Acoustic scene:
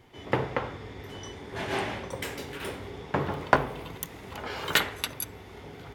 restaurant